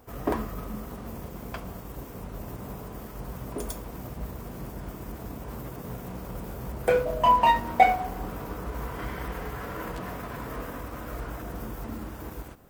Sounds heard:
phone ringing